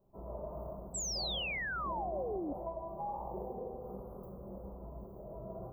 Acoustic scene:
elevator